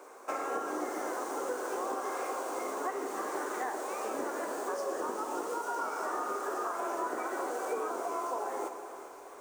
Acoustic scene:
park